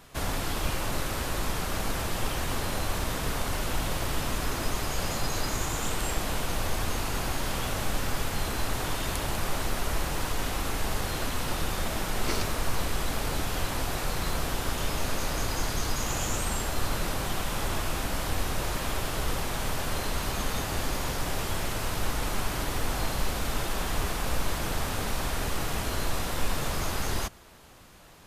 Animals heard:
Black-capped Chickadee, Blackburnian Warbler